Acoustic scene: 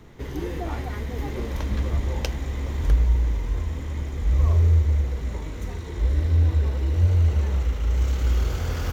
residential area